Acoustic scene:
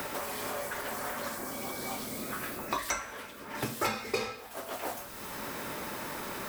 kitchen